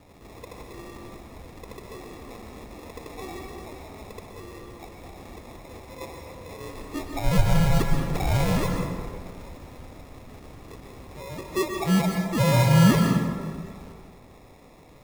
park ambient kids birds
A sunday afternoon in a the park close to Palacio de Cristal in Porto. Recorded near the lake in the middle of the birds and kids playing.
birds, conversation, kids, lake, park, screamingvwings, water